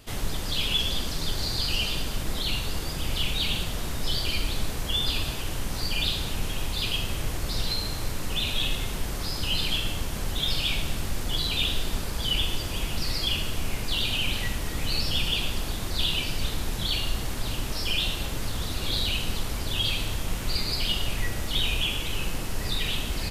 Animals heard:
Ovenbird, Red-eyed Vireo